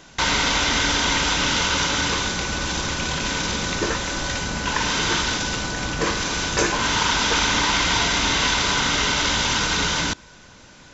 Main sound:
pump